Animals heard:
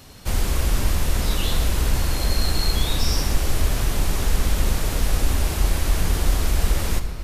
Black-throated Green Warbler, Red-eyed Vireo